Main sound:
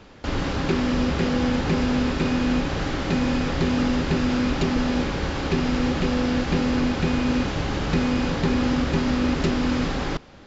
slide rail